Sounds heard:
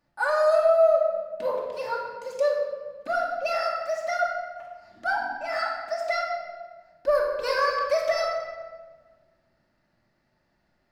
singing, human voice